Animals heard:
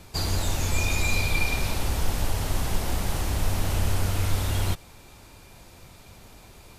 Black-and-white Warbler, Eastern Wood pewee, Tufted Titmouse